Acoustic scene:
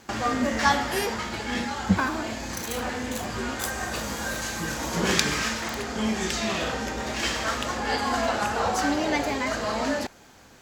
cafe